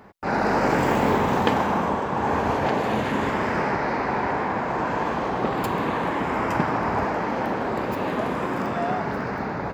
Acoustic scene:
street